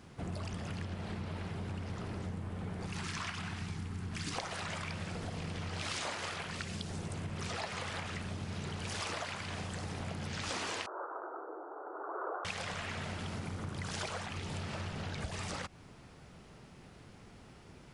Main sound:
waves